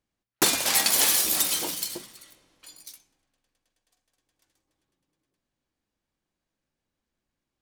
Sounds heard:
shatter, glass